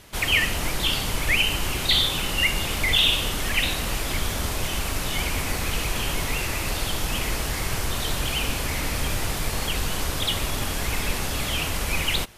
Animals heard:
American Robin, Black-headed Grosbeak